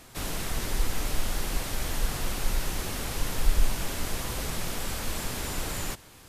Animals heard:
Golden-crowned Kinglet